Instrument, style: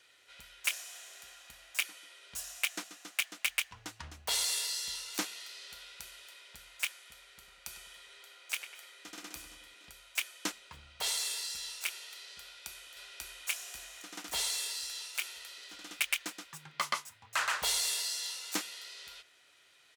drum kit, blues